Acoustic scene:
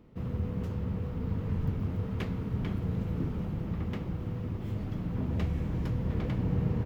bus